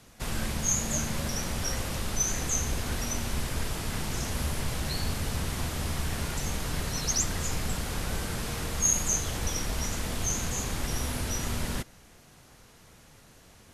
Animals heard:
Cabanis's Wren, Rufous-tailed Hummingbird